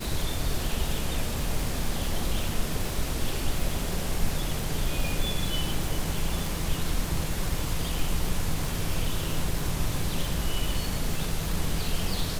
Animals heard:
Ovenbird, Red-eyed Vireo, Wood Thrush